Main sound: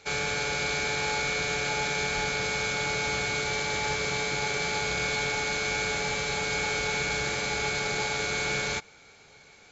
pump